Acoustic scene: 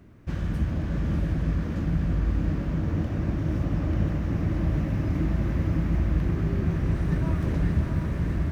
bus